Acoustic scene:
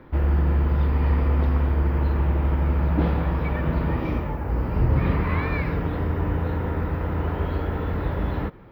residential area